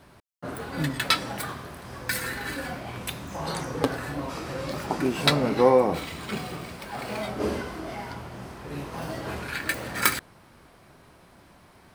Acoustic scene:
crowded indoor